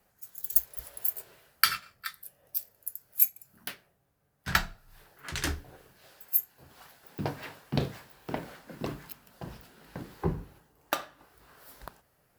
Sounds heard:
door open close, footsteps, keychain, light switch